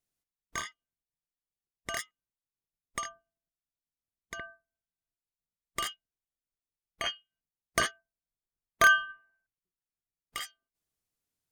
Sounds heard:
chink and clink, glass